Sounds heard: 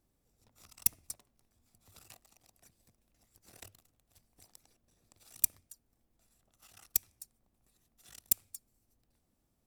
scissors, domestic sounds and home sounds